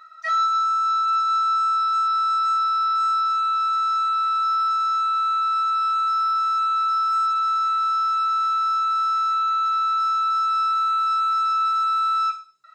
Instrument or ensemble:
baroque alto recorder